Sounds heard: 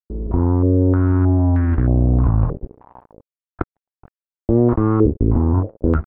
bass guitar, guitar, plucked string instrument, musical instrument, music